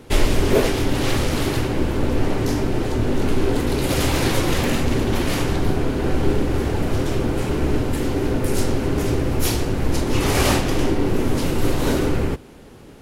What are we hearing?
industrial agitator recording
An industrial size agitator recorded in a large machinery room. Some footsteps and dragging sounds can also be heard. Recorded on tascam dr-05
agitator, field-recording, industrial